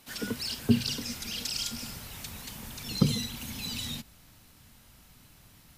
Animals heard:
White-browed Sparrow-Weaver, White-headed Buffalo-Weaver